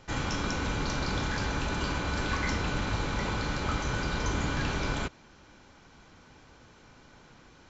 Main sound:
pump